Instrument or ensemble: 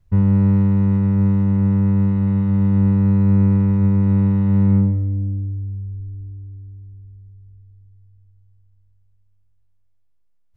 cello